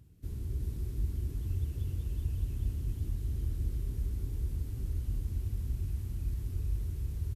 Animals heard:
Rock Wren